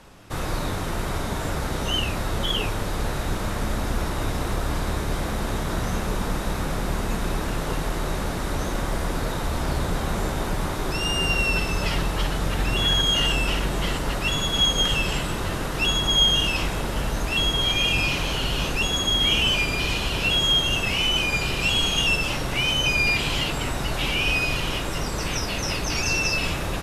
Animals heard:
Golden-faced Tyrannulet, Slate-throated Redstart, Yellow-headed Caracara